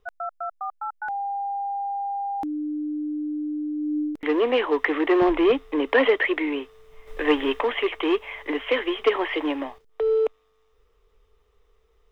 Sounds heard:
telephone, alarm